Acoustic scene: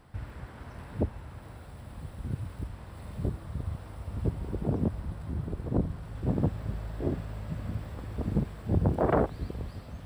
street